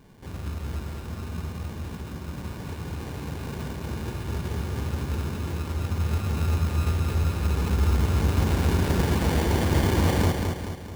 tram rolling near Archivo de Indias, downtown Seville. Recorded with Edirol R09, internal mics
city, tramway, tramcar, rumbling, machine, field-recording